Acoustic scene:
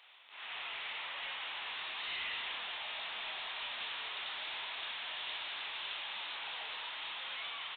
residential area